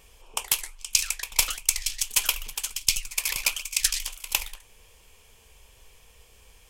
Chinese Stick Remix wah 69
A Chinese Stick percussion played by a drummer and re-mixed with some effect like wah-wah and phaser.